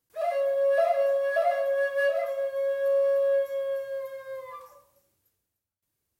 NATIVE FLUTE FIGURE 03
This sample pack contains 5 short figures played on a native north American flute, roughly in the key of A. Source was captured with two Josephson C617 mics and a small amount of effects added. Preamp was NPNG, converters Frontier Design Group and recorder Pro Tools. Final edit in Cool Edit Pro.